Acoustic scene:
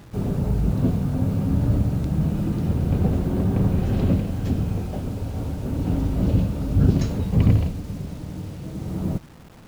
bus